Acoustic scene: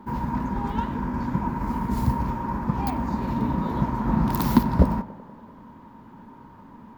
park